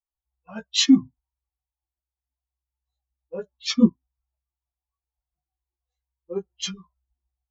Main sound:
sneeze